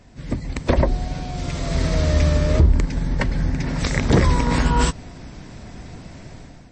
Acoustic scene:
car